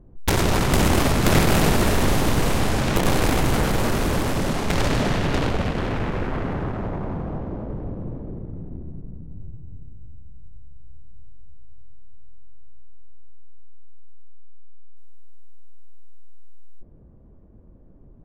spaceship explosion3
atmosphere, battle, blast, energy, explosion, fighting, fire, firing, future, futuristic, fx, gun, impact, impulsion, laser, military, noise, rumble, sci-fi, shoot, shooter, shooting, soldier, sound-design, space, spaceship, torpedo, war, warfare, weapon